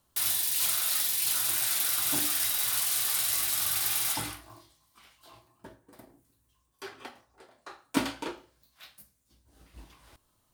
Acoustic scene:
restroom